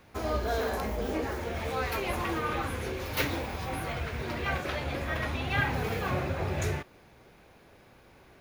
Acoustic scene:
crowded indoor